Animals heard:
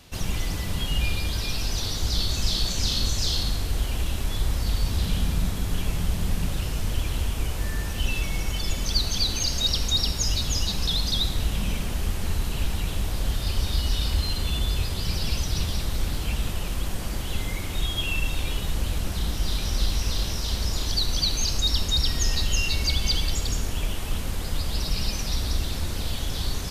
Chestnut-sided Warbler, Hermit Thrush, Indigo Bunting, Mourning Warbler, Ovenbird, Red-eyed Vireo